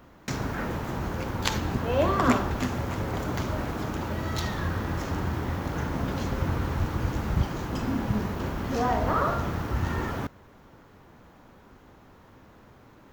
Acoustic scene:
residential area